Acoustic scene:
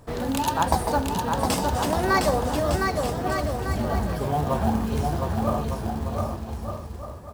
restaurant